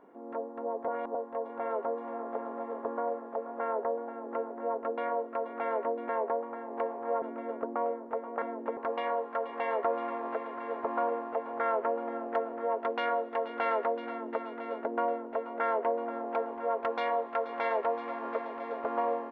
Sequenced antialiased Saws as Chords with Filter Modulation at the complete Sound. Created with Absynth 5 ... I imagined a sleeping Sequence in combination with the Punchbass Sound allready in Music Samples and some wide reverbed Drum Sounds. Created in Music Studio